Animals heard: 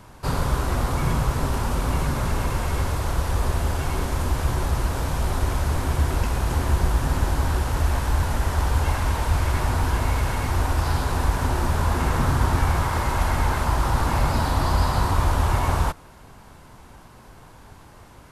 White-breasted Nuthatch